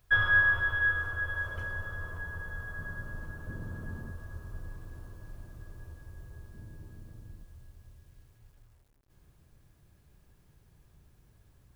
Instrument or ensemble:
grand piano